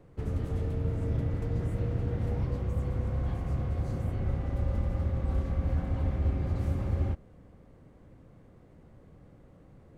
Bus on Freeway
Not so interesting, but may prove useful for someone. Sound of a diesel bus on the freeway. Lots of gearbox whine in this one. Bus slows for roundabouts. Max speed ~ 80 km/hr. Recording chain: Panasonic WM61-A home made binaurals - Edirol R09HR recorder.
passengers, gearbox, engine, accelerate, transport, gears, highway, motorway, bus, whine, road, motor, freeway, sunbus, palm-cove-cairns, coasting, decelerate